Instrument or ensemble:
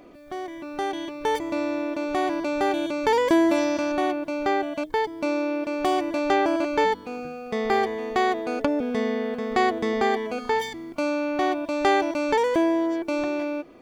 acoustic guitar